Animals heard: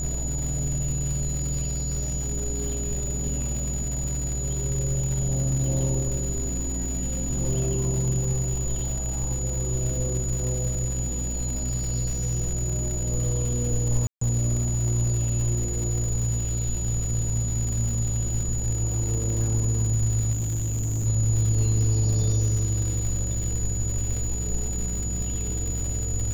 Black-throated Blue Warbler, Ovenbird, Red-eyed Vireo